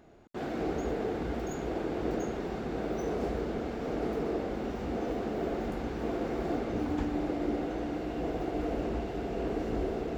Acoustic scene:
subway